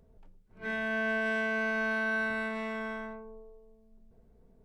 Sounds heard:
bowed string instrument, musical instrument, music